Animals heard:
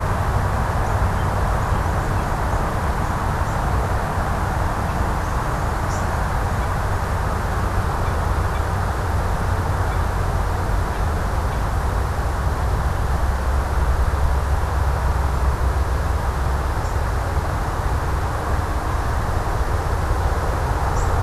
unidentified bird